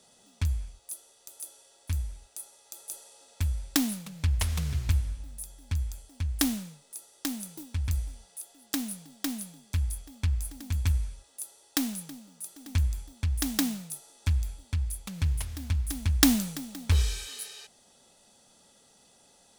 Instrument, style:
drum kit, jazz